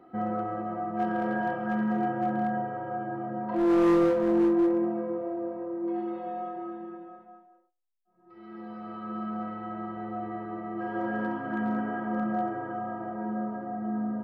Simultaneous Notes
Series of notes played simultaneously and then mixed.
Echo, Verbate, ReaDelay, Notes, ReaPitch, Stereo